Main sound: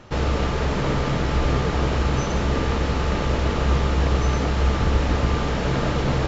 fan